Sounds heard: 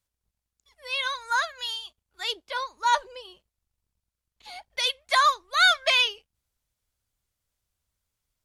crying and sobbing, human voice